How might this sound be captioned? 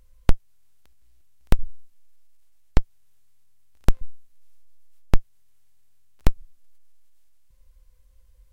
THIS IS NOT A PERFECT LOOP!it was sampled by me inserting a jack over and over into a Casio SK-5. I did the beats by ear, while listening to a metronome set to 100 BPM. it is extremely close though. you don't have to site me if you use this sample in your work, I don't care.